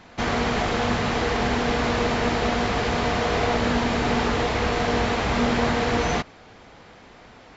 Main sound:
fan